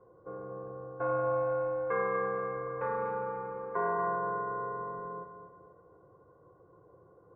Westminster Chimes Full
Here you go. Use this with the "12 Noon Hour Bell Strike" file also in this pack, to re-create Big Ben in London England. Hope you enjoy.